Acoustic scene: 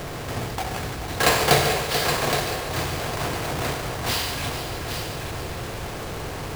kitchen